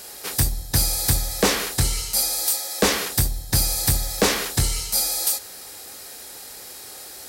I created these perfect Drum/Beat loops using my Yamaha PSR463 Synthesizer, my ZoomR8 portable Studio, Hydrogen, Electric Drums and Audacity.